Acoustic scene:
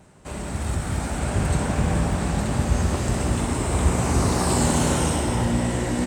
street